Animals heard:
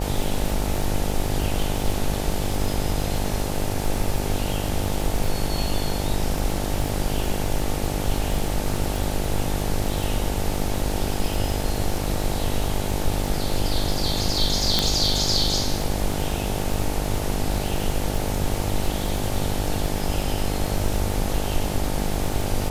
Black-throated Green Warbler, Ovenbird, Red-eyed Vireo